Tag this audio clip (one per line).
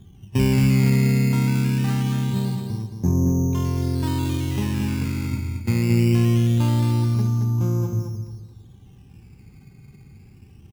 Arpeggio
Guitar
Picking
Recording